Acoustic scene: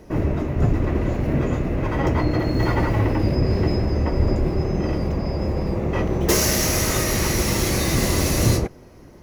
bus